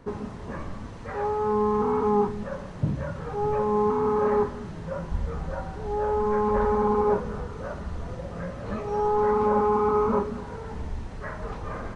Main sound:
dog bark